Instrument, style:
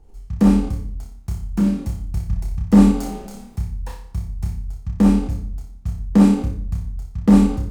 drum kit, rock